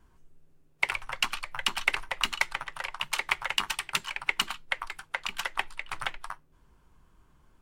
Keyboard Typing Sounds
Typing sounds from the keyboard module of a Xerox Memeorywriter 6016 typewriter. It uses brother dome and foil switches that have an oddly frog-like sound. The first 4 sounds are me snapping my fingers.
keystroke, mechanical, typewriter, typing, keyboard, vintage